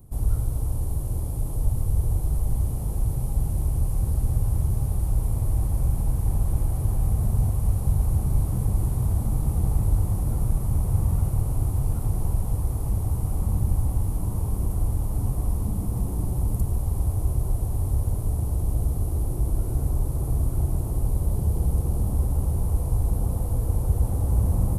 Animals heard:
American Crow